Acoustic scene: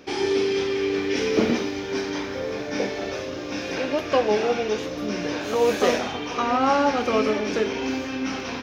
restaurant